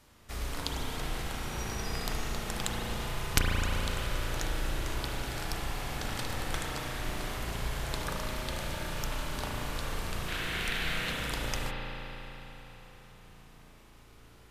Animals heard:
Black-throated Green Warbler